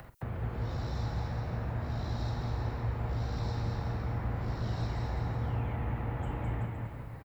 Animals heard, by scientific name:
Neotibicen robinsonianus